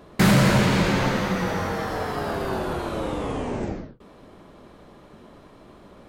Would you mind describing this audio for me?
Shutting down a big computer. A compressed door bang and sliding pitch shift over sped up computer noise.
shut-down, power, switch, shut-off, down, energy, off, shutdown, powerdown